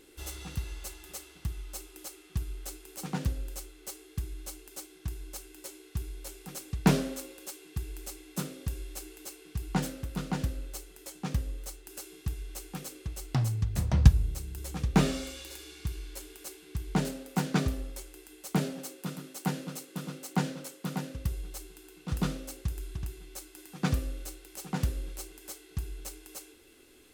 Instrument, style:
drum kit, jazz